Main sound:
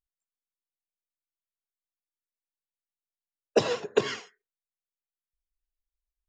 cough